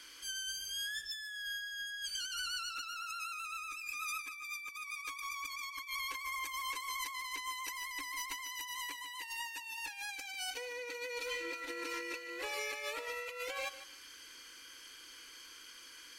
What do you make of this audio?
Violin pain
Recording of a Violin
Acoustic, Instruments, Violin